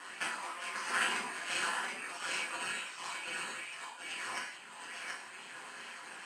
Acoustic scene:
restaurant